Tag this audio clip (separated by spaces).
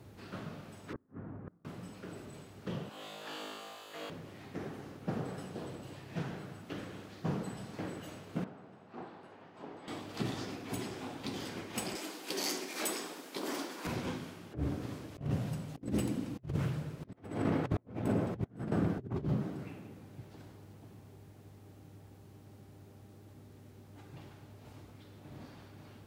door Noirlac-Abbey footsteps France creak